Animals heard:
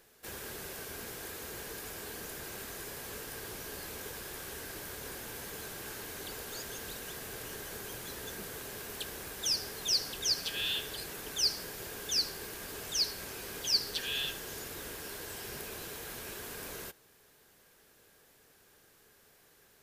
Rattling Cisticola